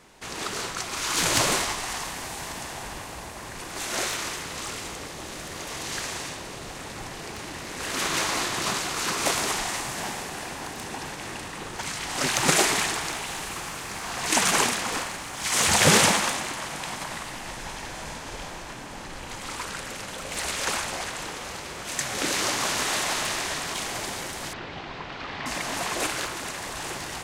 2. waves, close recording, beach, portugal
A very close recording of waves coming to the beach. I did it to get more details on the small differenc sounds waves are producing.
portugal, water, shore, sea, beach